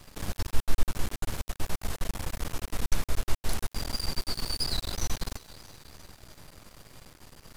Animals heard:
American Goldfinch, Black-throated Green Warbler